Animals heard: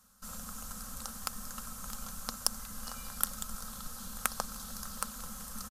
Ovenbird, Wood Thrush